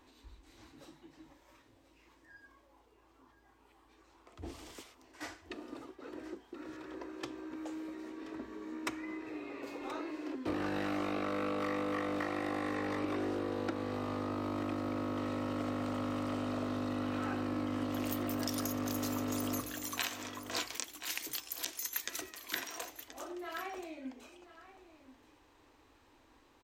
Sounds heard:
coffee machine, keychain